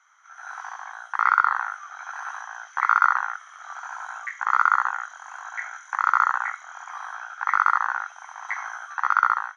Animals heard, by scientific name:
Phyllomedusa sauvagii, Pithecopus azureus